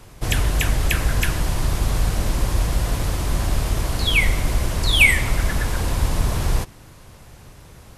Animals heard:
Northern Cardinal